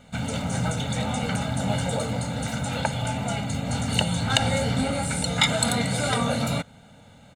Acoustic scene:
crowded indoor